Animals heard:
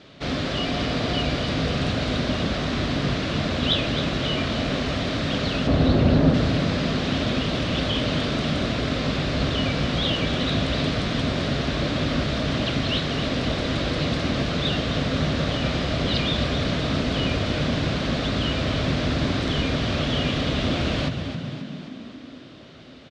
American Robin, Cassin's Vireo, Dark-eyed Junco, Purple Finch